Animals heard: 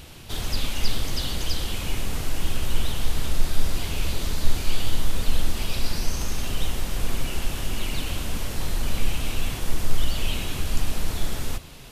Black-throated Blue Warbler, Ovenbird, Red-eyed Vireo